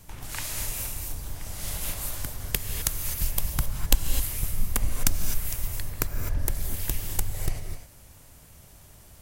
Field recordings from Sint-Laurens school in Sint-Kruis-Winkel (Belgium) and its surroundings, made by the students of 3th and 4th grade.